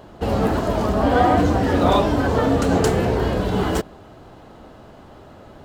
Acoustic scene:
crowded indoor